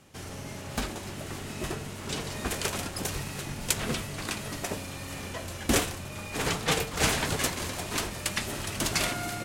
school bus truck destroy crush smash window break metal bend wreck crunch with forklift yes a forklift because why not
window, school, truck, break, destroy, metal, wreck, bend, smash, crush, bus, forklift, crunch